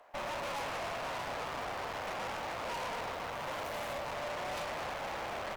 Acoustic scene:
crowded indoor